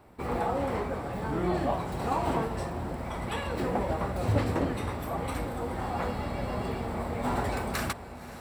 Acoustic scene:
restaurant